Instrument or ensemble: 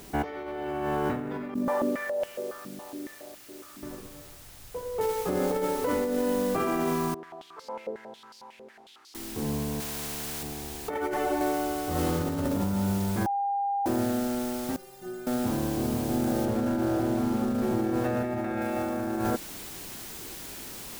solo piano